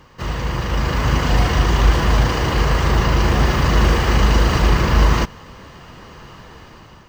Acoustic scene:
residential area